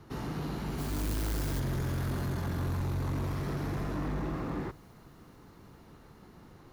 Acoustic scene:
residential area